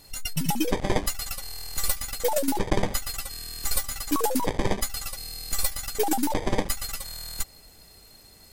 8 seconds of my own beats processed through the excellent LiveCut plug-in by smatelectronix ! Average BPM = 130
cymbal, idm, processed, loop, livecut, beat, glitch, bell, metal